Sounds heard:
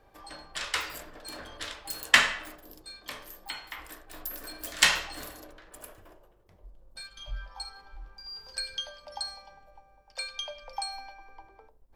footsteps, keychain, phone ringing